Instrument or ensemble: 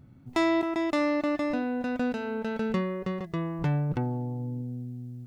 acoustic guitar